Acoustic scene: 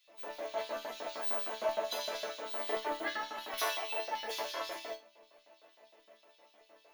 cafe